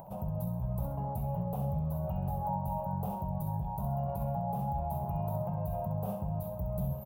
Thank you for listening.
Enhance your next project with this track featuring a catchy tune and an exuberant atmosphere, this track is a combination of pop and rock. The tune has an upbeat rhythm that is perfect for projects that are concerned with advancement and experiencing life to the maximum extent possible.
USAGE RIGHTS AND LIMITATIONS
ABOUT THE ARTIST
Creatively influenced by the likes of Vangelis, Jean Michel Jarre, KOTO, Laserdance, and Røyksopp, Tangerine Dream and Kraftwerk to name a few.
USAGE RIGHTS AND LIMITATIONS
Thank you for your cooperation.
Take care and enjoy this composition!